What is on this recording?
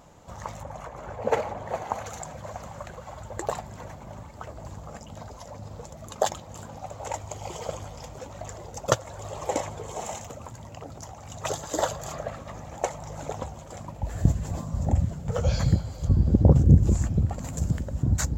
sea smooth waves novigrad
soft waves adriatic sea on the beach
beach, coast, field-recording, nature, sea, water, waves